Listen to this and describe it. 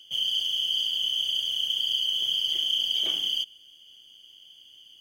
Night Air at Purlkurrji
A night atmos recorded 100 metres from our camp. Mostly crickets a light breeze and the occasional camp clatter.
An MS stereo recording done with a sennheiser MKH416 paired with a MKH 30 into a Zoom H4n and “sweetened” in Reaper.
atmos, australia, field-recording, outback, soundscape